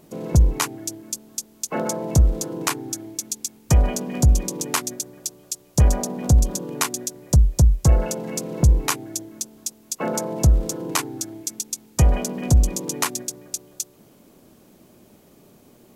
piano hip hop trap loop
Loop made in FL11 with a few piano notes + some drums.
This is my mastering chain test which i am working on for some time now.